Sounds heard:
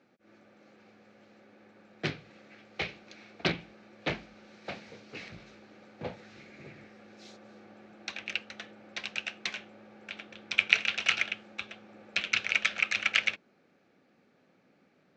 footsteps, keyboard typing